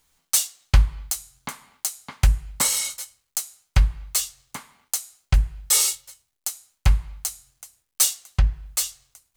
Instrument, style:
drum kit, reggae